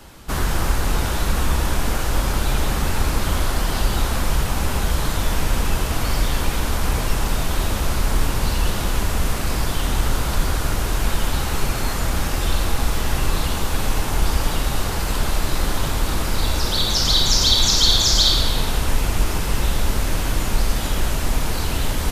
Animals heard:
Blackburnian Warbler, Ovenbird, Red-eyed Vireo